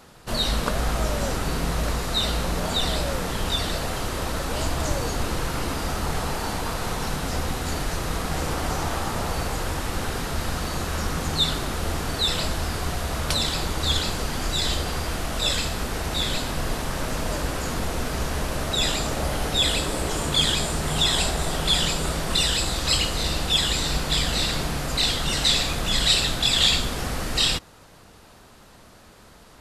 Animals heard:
Boat-billed Flycatcher, Red-billed Pigeon